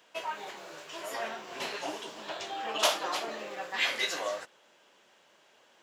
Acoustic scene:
crowded indoor